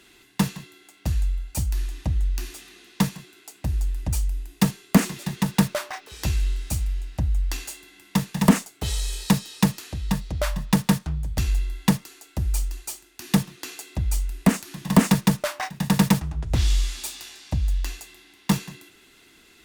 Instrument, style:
drum kit, rock